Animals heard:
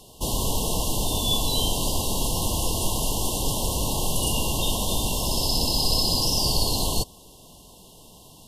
Hermit Thrush, Orange-crowned Warbler